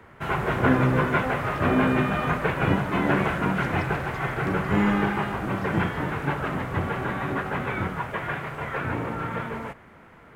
Muckleford Station Steam Train
A frosty winters morning. A steam train departs Muckleford station the. brass band begins